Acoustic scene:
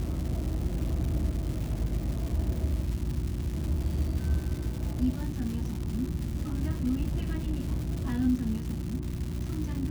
bus